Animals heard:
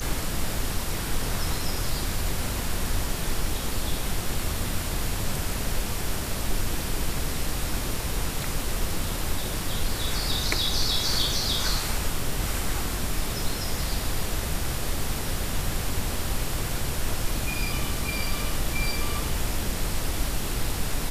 Blue Jay, Ovenbird, Yellow-rumped Warbler